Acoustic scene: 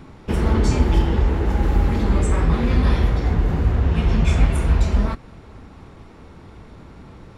subway